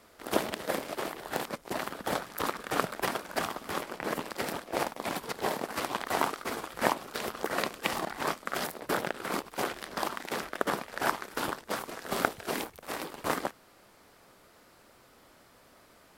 A stereo file of running on gravel.